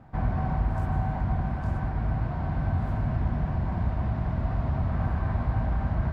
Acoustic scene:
car